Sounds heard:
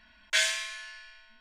gong, percussion, musical instrument, music